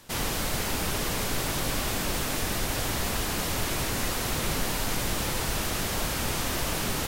5 minutes of pink noise
testing-purpose, pink, tone, noise